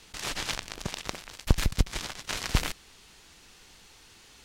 The stylus hitting the surface of a record, and then fitting into the groove.